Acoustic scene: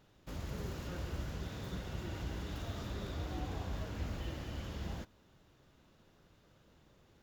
residential area